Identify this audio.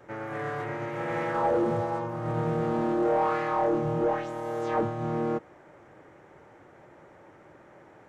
Weird synth chord
Synthesizer with heavy saturation and sweeping eq.
sweep, synthesizer